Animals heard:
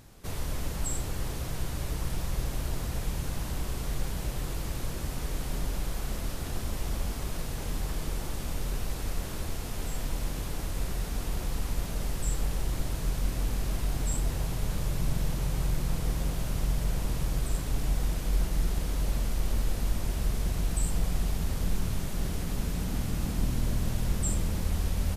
White-throated Sparrow